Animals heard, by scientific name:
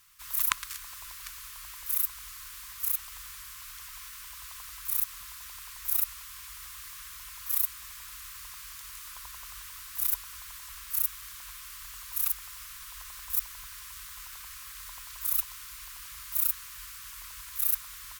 Pterolepis spoliata